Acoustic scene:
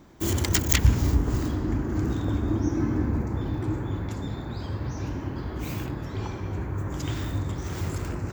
park